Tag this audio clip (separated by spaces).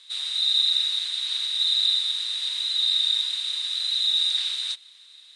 ambiance ambient atmos atmosphere background background-sound crickets field-recording film insects night soundscape